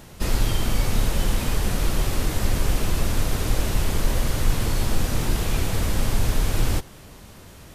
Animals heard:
Hermit Thrush, Ovenbird